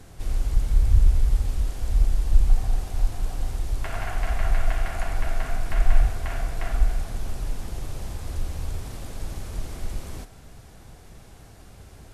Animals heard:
Yellow-bellied Sapsucker